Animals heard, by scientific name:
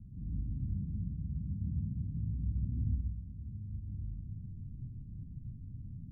Psaltoda plaga